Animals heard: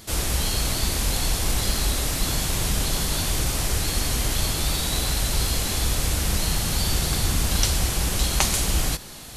American Goldfinch